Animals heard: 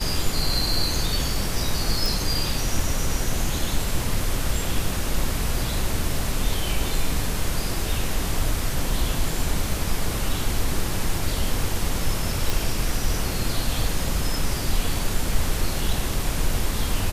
Black-throated Green Warbler, Red-eyed Vireo, Winter Wren